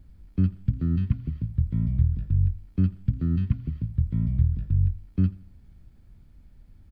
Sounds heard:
bass guitar, guitar, plucked string instrument, musical instrument, music